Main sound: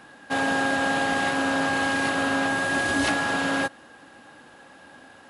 vacuum cleaner